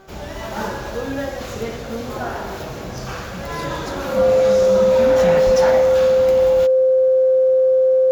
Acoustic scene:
crowded indoor